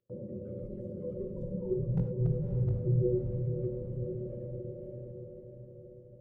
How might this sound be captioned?
haunting ambient lunar soundscape
soundscape, ambient, lunar, haunting